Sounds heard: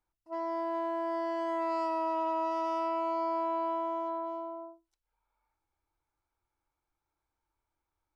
wind instrument and woodwind instrument, musical instrument, music